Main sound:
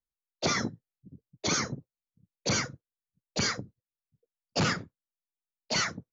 cough